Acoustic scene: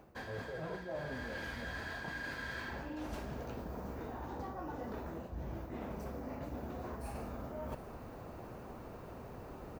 crowded indoor